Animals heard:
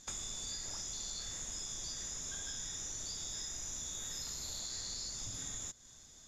unidentified bird